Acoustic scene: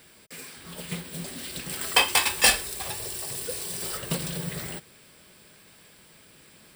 kitchen